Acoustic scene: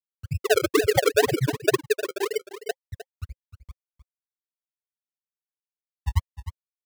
street